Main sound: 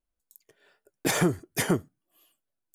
cough